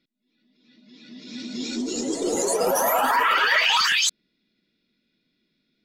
A couple of synthesizer noises mixed, delayed and then reversed to give a bizarre rising sweep.